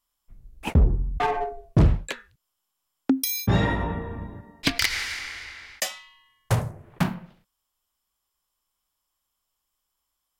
Transient sounds formatted for use in Make Noise Morphagene. Recorded with Zoom H4N in a kichen, then processed in Ableton Live. There are a few drum transients from a recording session as well.